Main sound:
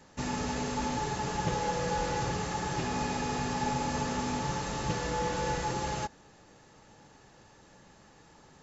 slide rail